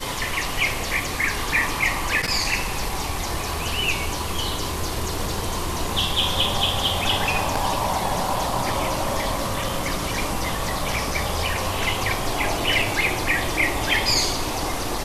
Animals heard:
Gray-throated Barbet, Yellow-whiskered Greenbul